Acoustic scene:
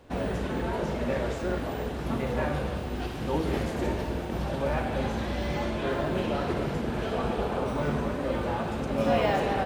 crowded indoor